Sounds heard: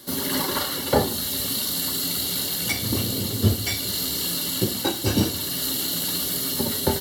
cutlery dishes, running water